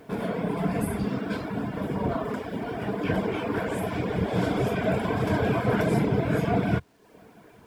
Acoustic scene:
subway station